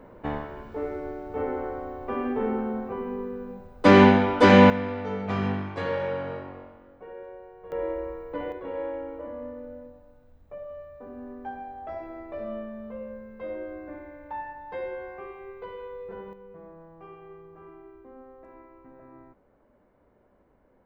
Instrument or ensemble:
solo piano